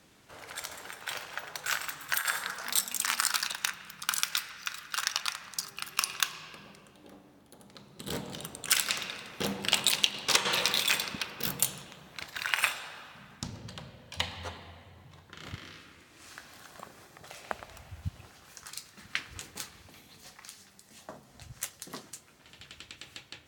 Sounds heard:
door open close, footsteps, keychain